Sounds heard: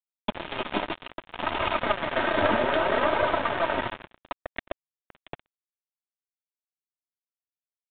fill (with liquid), liquid